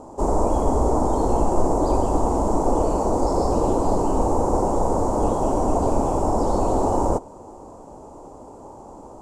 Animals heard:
Eastern Wood pewee, Red-eyed Vireo, Winter Wren